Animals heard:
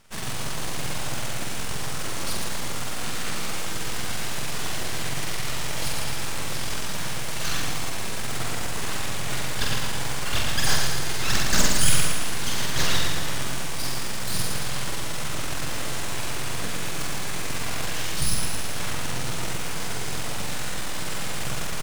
Red-cheeked Cordonbleu, White-browed Sparrow-Weaver